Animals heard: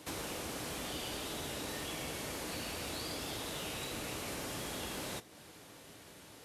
Eastern Wood-Pewee, unidentified bird